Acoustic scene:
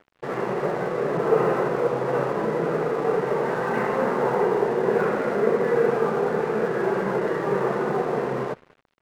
restaurant